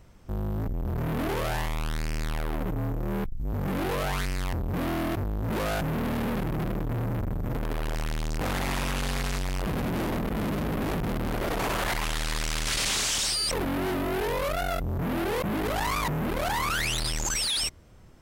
aphex twin inspired bass sample